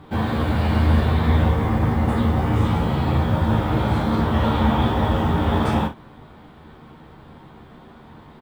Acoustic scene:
residential area